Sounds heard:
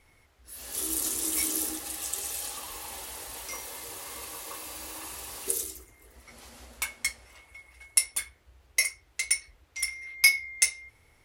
cutlery dishes, phone ringing, running water